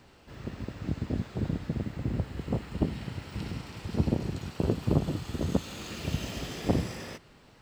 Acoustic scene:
street